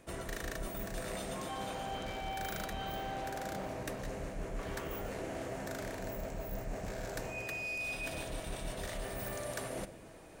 city lights playing cyber songs